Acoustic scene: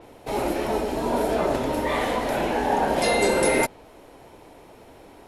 subway station